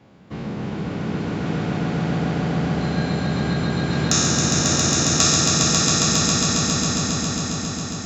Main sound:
valve